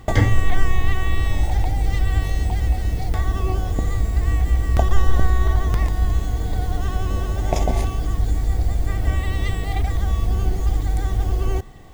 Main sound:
mosquito